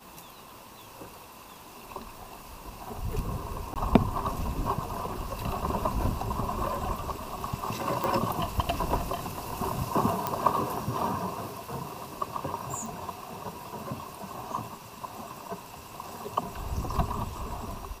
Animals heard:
White-eyed Slaty-Flycatcher